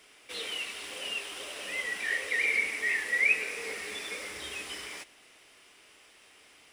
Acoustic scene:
park